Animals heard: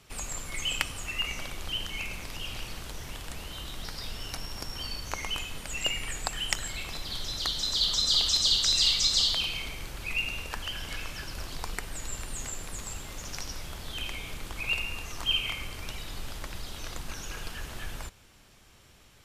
American Robin, Black-capped Chickadee, Black-throated Green Warbler, Blackburnian Warbler, Great Crested Flycatcher, Ovenbird, Red-eyed Vireo, Yellow Warbler